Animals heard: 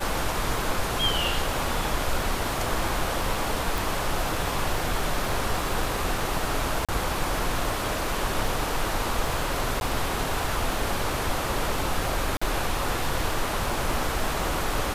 Blue Jay